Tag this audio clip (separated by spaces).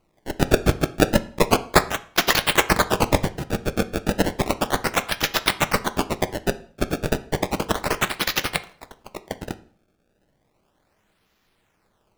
barber hairdresser sharpening shearing